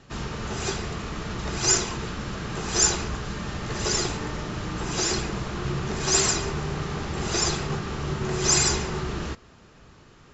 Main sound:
slide rail